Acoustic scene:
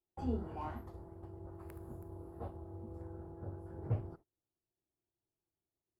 bus